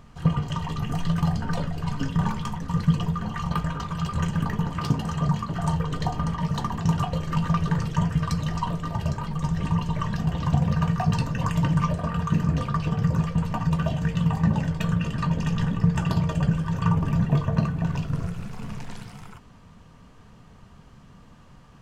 Water draining out of a bathroom tub.
bathroom, drain, bath, water, tub